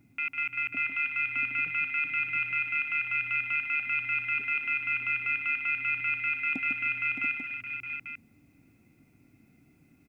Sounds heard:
telephone, alarm